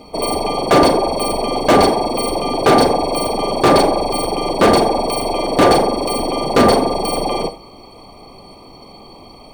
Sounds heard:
alarm